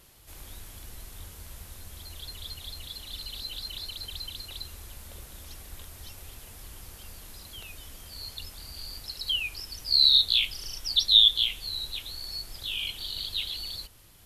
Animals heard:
Eurasian Skylark, Hawaii Amakihi